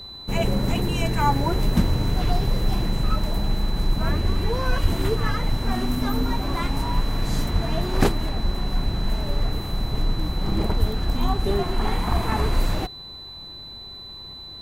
Walking around on Canal St.